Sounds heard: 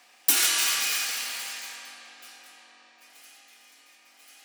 hi-hat, cymbal, percussion, musical instrument, music